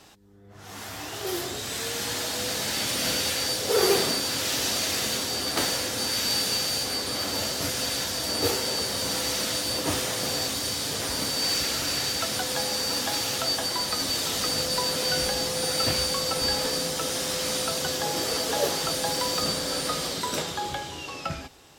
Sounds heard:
footsteps, phone ringing, vacuum cleaner